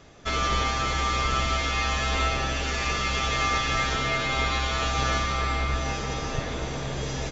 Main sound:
fan